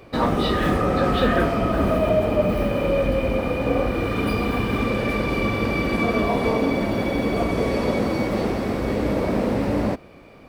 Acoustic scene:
subway